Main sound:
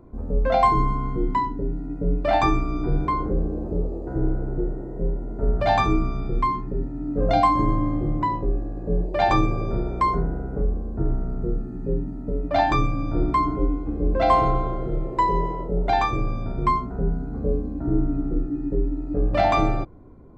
piano